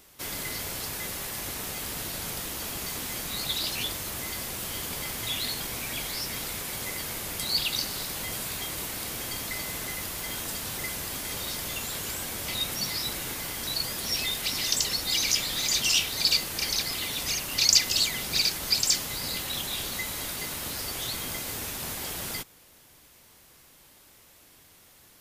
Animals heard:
White-browed Sparrow-Weaver